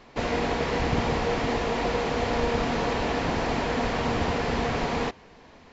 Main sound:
fan